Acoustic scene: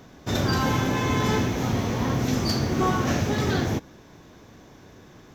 crowded indoor